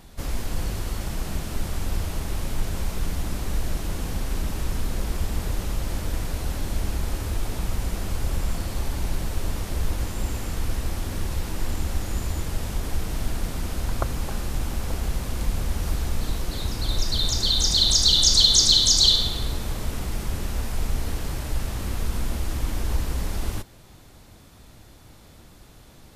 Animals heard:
Black-throated Green Warbler, Ovenbird